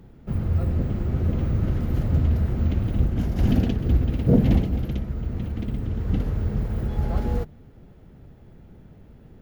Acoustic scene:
bus